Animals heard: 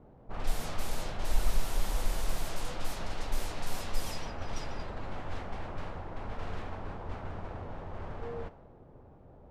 Yellow-rumped Warbler